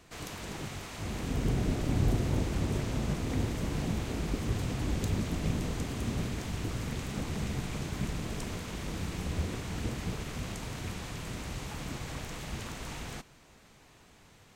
Distant thunder sound with some rain in the background.